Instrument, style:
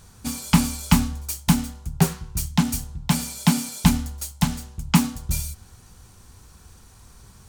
drum kit, neworleans